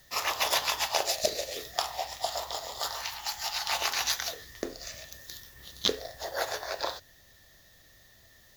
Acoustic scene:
restroom